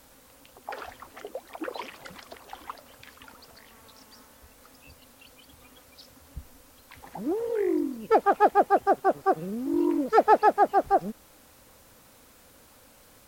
AMB orillas del lago
Birds and wildlife next to a body of water in the chilean highlands near the bolivian border.
Rec: Tascam 70D
Mic: Sennheisser MKH-416
Post: some NR with RX3 Denoiser
Fauna aviar junto a un gran cuerpo de agua en el altiplano.
Grabado en una Tascam 70D con un Sennheiser MKH-416.
Un poco de reducción de ruido con RX3 Denoiser.
birds, altiplano